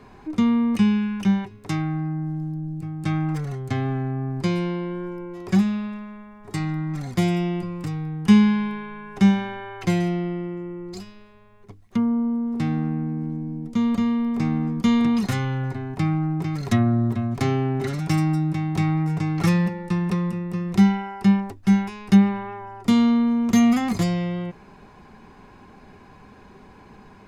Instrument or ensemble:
acoustic guitar